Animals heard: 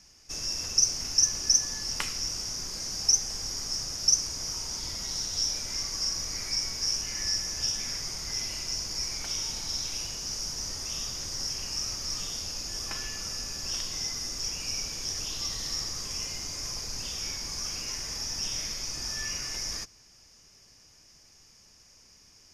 Buff-breasted Wren, Dusky-capped Greenlet, Gray Antbird, Hauxwell's Thrush, Screaming Piha